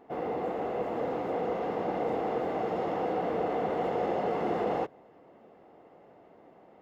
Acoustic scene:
subway station